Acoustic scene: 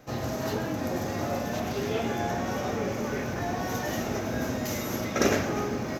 crowded indoor